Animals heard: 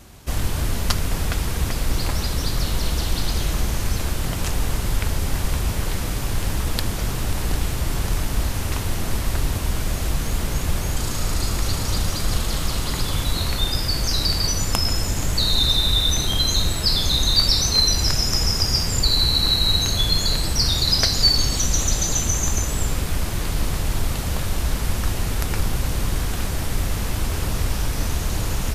Black-and-white Warbler, Northern Parula, Northern Waterthrush, Winter Wren